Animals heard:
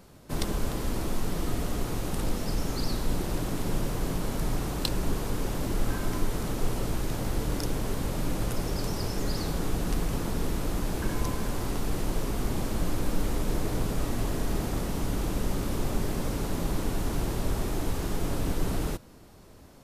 Magnolia Warbler